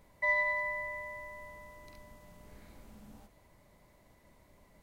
one-shot music box tone, recorded by ZOOM H2, separated and normalized
bell, box, music, tones